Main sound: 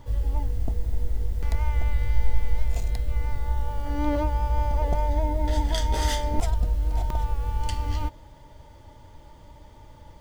mosquito